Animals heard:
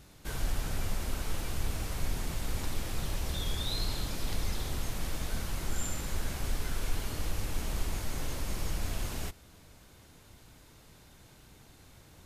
American Crow, Brown Creeper, Eastern Wood pewee, Ovenbird, Unknown